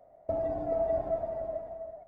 Analogue synth sonar soundPart of my Jen SX1000 samples
analogue, sx1000